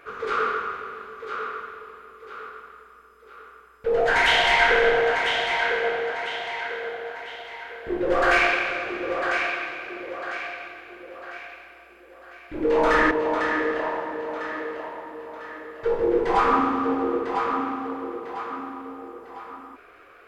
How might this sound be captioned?
I invented a sound on a Yamaha DX-7 synth and then added echo in Garageband. Used for a book on tape.
creepy, echo, noise, synthesiser